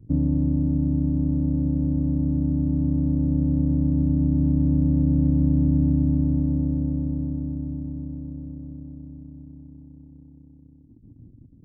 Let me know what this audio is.
Melodic sequence with various automation using Helm synth and Ardour.